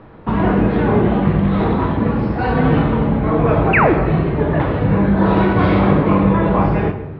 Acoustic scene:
cafe